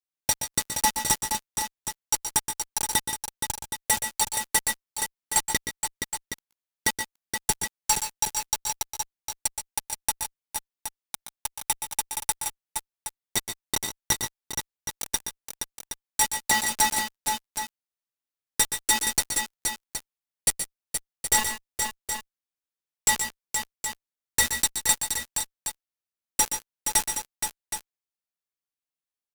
Delicate and harder tinkles on a pint glass.